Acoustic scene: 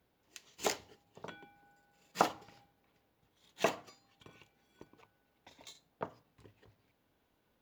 kitchen